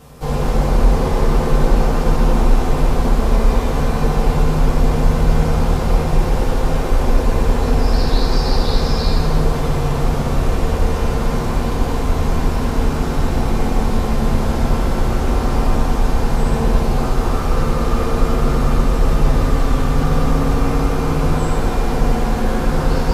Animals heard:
Common Yellowthroat